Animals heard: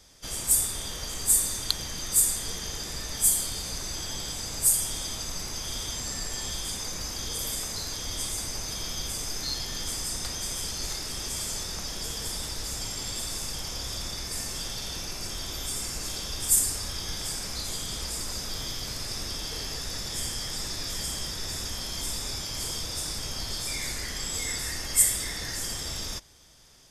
Buff-throated Woodcreeper